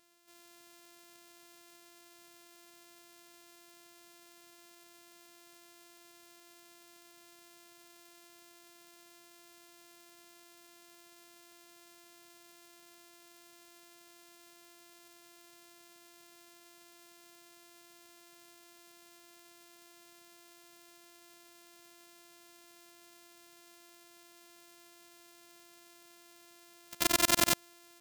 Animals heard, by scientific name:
Antaxius chopardi